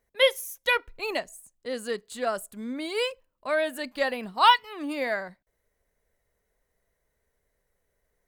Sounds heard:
female speech and woman speaking, yell, speech, human voice, shout